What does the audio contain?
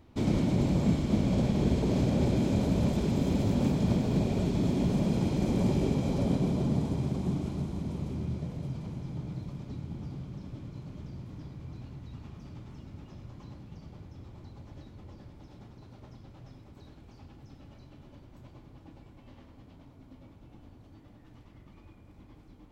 Steam-Train Molli passes through without whistle
This is passing through recording of steamtrain Molli (Germany)...
recorded on zoom H2 with buildin microphones
cut ´n fades Audacity
Steam, Train, Molli